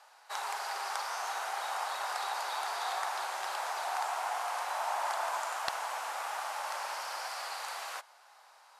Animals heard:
Black-capped Chickadee, Black-throated Blue Warbler, Ovenbird, Pine Warbler